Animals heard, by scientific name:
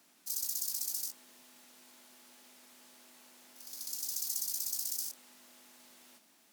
Chorthippus biguttulus